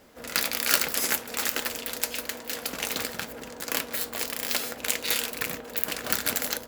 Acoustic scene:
kitchen